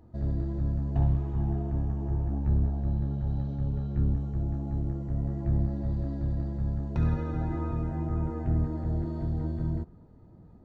Ambush (Suspense Music)
Made in LMMS Studio
Instruments: Ethereal Pad, Finger Bass, Drums, Brushes, Guitar, Cymbal.
CREEPY, TENSION